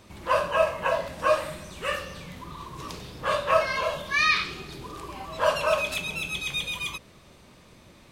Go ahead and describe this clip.
JJMFX Ayutthaya dogs barking with voices and bikes
Ayutthaya, Barking, Dogs, Hectic, Thailand